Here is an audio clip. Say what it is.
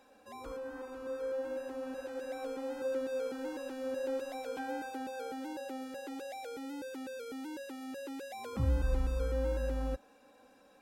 "Another Realm" - Short Ethereal Track
Either decision will work. Make sure you link your creations with this music in the comments!
ethereal, futuristic, science-fiction, sci-fi